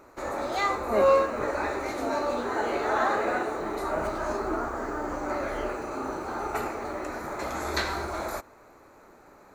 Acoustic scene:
cafe